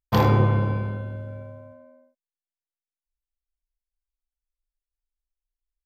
FragSound Gong
done as a costum fragsound for use in the FPS-game warsow.
Use for whatever you like...
hit, timpani, chimes, gong, frag, kill, coin